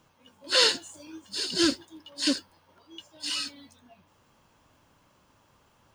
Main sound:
sniff